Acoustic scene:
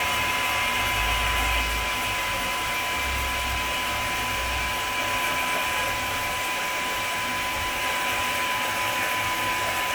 restroom